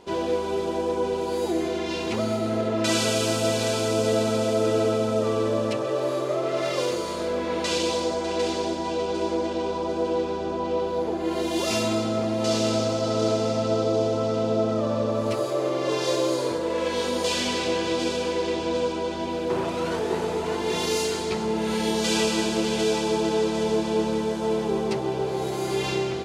Love Jesus Lead.
Synths:Ableton live,silenth1,Massive,minimoog va,Kontakt.
minimoog, fx, Lead